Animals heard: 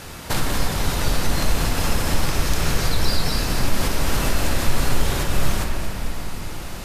Magnolia Warbler, Winter Wren